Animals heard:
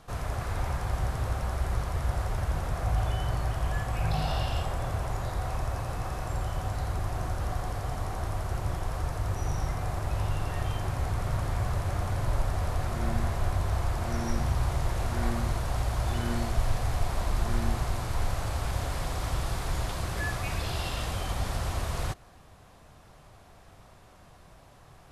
Red-winged Blackbird, Wood Thrush